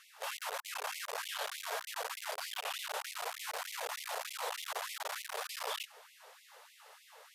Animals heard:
Red-breasted Nuthatch, Red-eyed Vireo